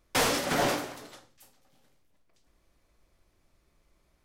crash klir 2
One of a pack of sounds, recorded in an abandoned industrial complex.
Recorded with a Zoom H2.